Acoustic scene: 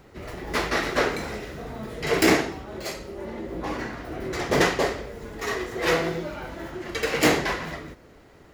restaurant